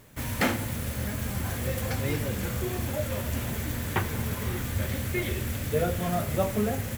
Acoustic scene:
restaurant